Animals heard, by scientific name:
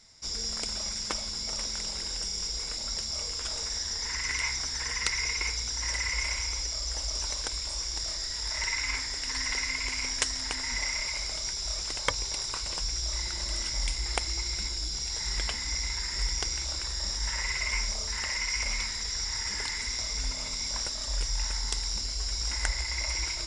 Boana albopunctata, Boana lundii, Dendropsophus cruzi